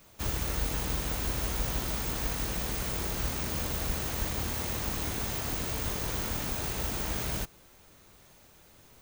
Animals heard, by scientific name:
Poecilimon nobilis